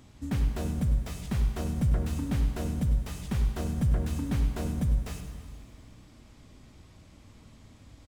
House drum loop 001
House Samples / Drum loop / Made using Audacity y FL Studio 11
120bpm, drumloop, House